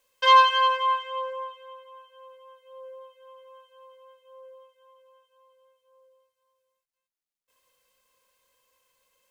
This sound was created using ZynAddSubFX software synthesizer.
Basically it's a distored 'pluged string' sound.
I used the integrated wave recording to sample the notes.